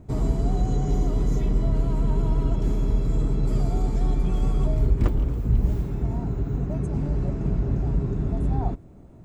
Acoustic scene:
car